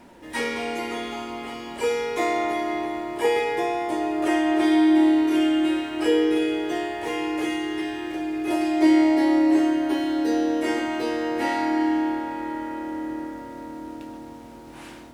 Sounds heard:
harp, musical instrument, music